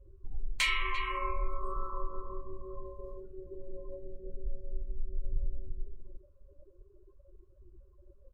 metal bell
the sound of two aluminum tubes hitting together. recorded by a SONY Linear PCM recorder in a metal-welding warehouse.
bell, metal, ai09